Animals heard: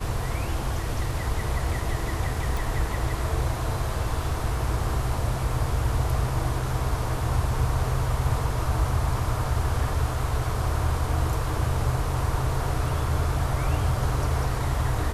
Northern Cardinal